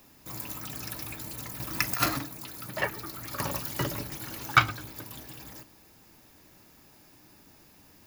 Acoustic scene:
kitchen